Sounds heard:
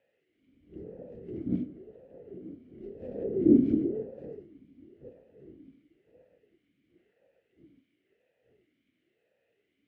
thunder, thunderstorm